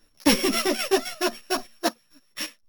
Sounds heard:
giggle, laughter, human voice